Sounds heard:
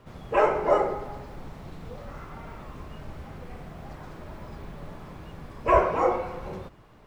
cat, dog, domestic animals and pets, animal